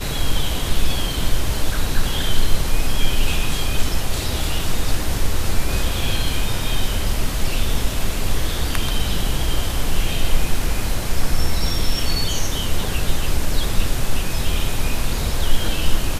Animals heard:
Black-throated Green Warbler, Blue Jay, Red-eyed Vireo, Tufted Titmouse, Winter Wren